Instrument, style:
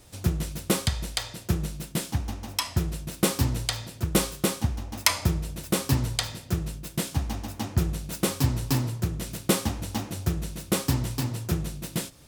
drum kit, latin